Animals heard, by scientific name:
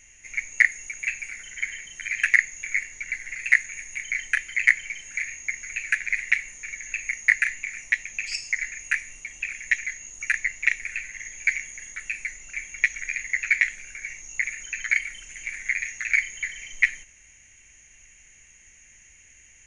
Dendropsophus minutus, Leptodactylus podicipinus, Pithecopus azureus